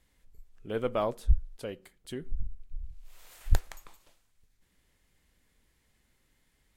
180081 Leather Belt 01
Taking a leather belt out of the loops of a jean.
Belt, Jean, Leather, OWI, Removing, Slapping